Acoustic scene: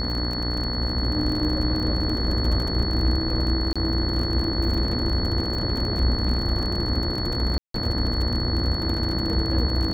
bus